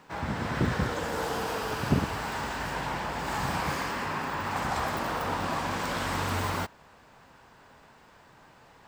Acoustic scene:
street